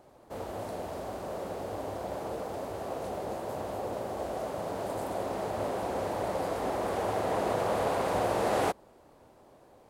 Wind medium to strong gusts in remote countryside (France)
Low mountain wind in secluded location in South of France at night, gusts of wind, almost no other noise, quite clean. A few drops of rain lightly audible.
Recorded with Tascam DR-40 internal microphones
mountain, windy, wind-howling, wind, howling, gusts